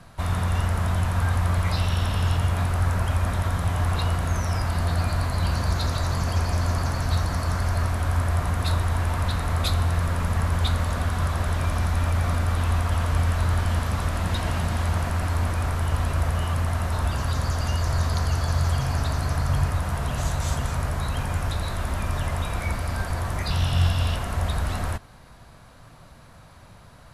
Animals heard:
American Robin, Red-winged Blackbird, Swamp Sparrow